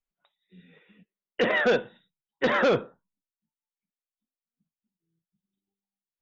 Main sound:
cough